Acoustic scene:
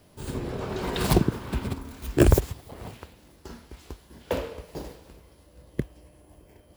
elevator